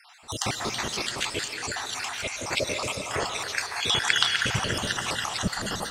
Bloor burn High Park Toronto 21 Mar 2012
A field recording made during the 2012 Prescribed Burn in Toronto's High Park, 21 Mar 2012. This is an annual event, and is used to maintain the parks' continentally-rare black oak savannah ecosystem. This recording made during the Bloor St phase of the burn.
Roland RO5 sound recorder with Sennheiser MKE 400 stereo microphone.
Canada, field-recording, high-park, prescribed-burn, Toronto